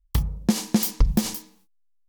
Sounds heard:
bass drum, snare drum, drum kit, drum, percussion, musical instrument, music